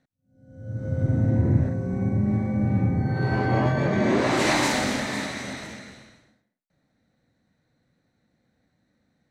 Sci-fi sound effects (26)
Sound design elements.
Effects recorded from the field of the ZOOM H6 recorder,and microphone Oktava MK-012-01,and then processed.
Sound composed of several layers, and then processed with different effect plug-ins in: Cakewalk by BandLab, Pro Tools First.
I use software to produce effects:
Ableton Live
VCV RACK 0.6.0
Pro Tools First
abstract, atmosphere, background, cinematic, dark, destruction, drone, futuristic, game, glitch, hit, horror, impact, metal, metalic, morph, moves, noise, opening, rise, scary, Sci-fi, stinger, transformation, transformer, transition, woosh